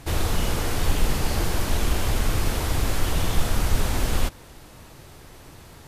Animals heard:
Red-eyed Vireo